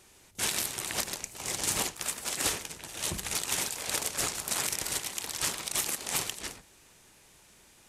A sound effect of a plastic bags rustling
bag, bags, plastic, rustle, rustling, shopping